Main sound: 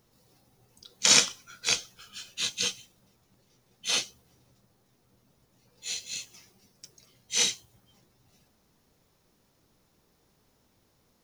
sniff